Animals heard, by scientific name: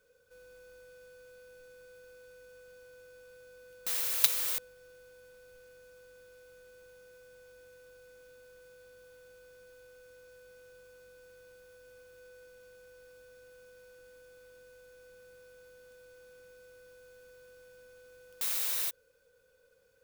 Leptophyes punctatissima